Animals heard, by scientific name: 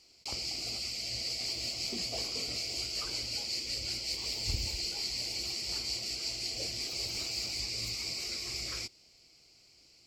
Cicada orni